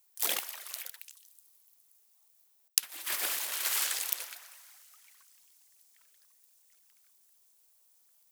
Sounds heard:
splash and splatter, liquid